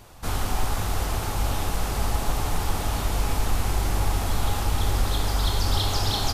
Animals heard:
Ovenbird